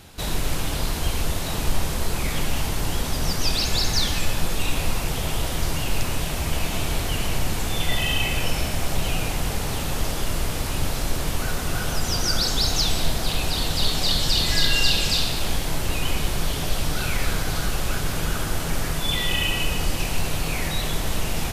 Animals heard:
American Crow, American Robin, Blackburnian Warbler, Blue-headed Vireo, Chestnut-sided Warbler, Ovenbird, Veery, Wood Thrush